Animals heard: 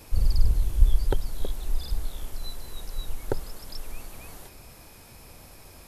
Eurasian Skylark